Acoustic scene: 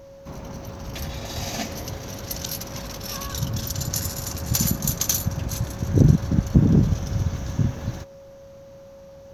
street